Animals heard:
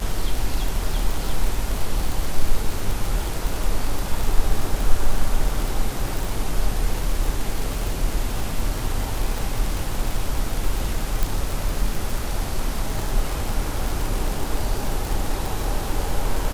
Ovenbird